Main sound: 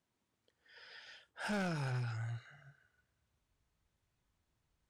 sigh